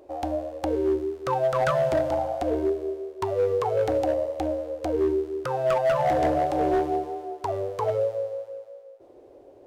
Nord Low4
Nord Lead 2 as requested. Basslines are Dirty and Clean and So are the Low Tone rhythms.
glitch, idm, melody, synthesizer, ambient, nord, soundscape, bassline, rythm